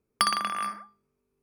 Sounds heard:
glass